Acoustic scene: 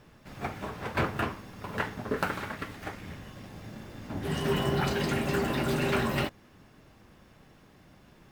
kitchen